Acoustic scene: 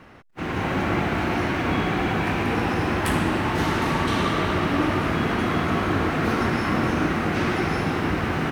subway station